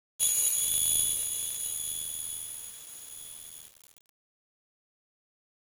Viral Infection FX 01